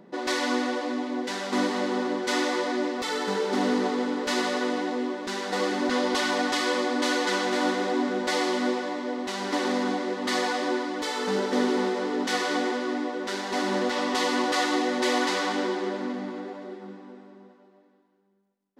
120 bpm. Key unknown. Created in Reason.